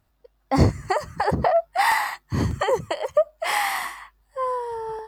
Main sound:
laughter